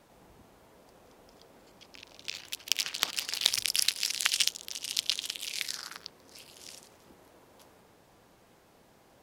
Short clip of crushing of a dead leaf.
[Zoom H1n]